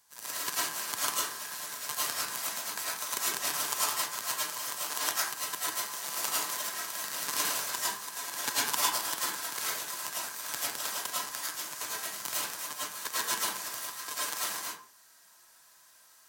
KB Broken Record Crisp
Ears may hurt a bit
All kind of sounds.
record, digital, stereo, fx, crisp, crack, noise, sound-design, experimental, sfx, glitch, broken